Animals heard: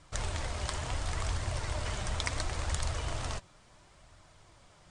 Northern Cardinal